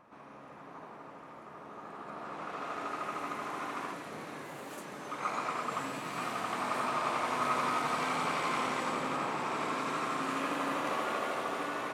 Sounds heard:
truck, motor vehicle (road), vehicle